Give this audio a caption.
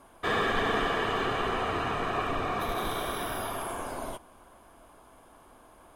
Slowly turning on the water to full and then slowly off again. This was recorded with a contact microphone and I was really amazed what it sounded like. Recorded with a Cold Gold contact mic into a Zoom H4, the mic positioned about one inch from where the water comes out.